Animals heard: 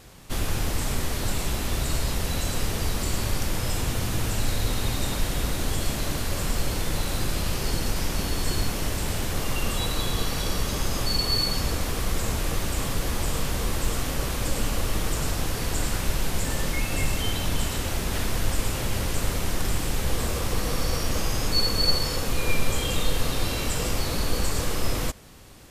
Black-throated Green Warbler, Eastern Chipmunk, Hermit Thrush, Winter Wren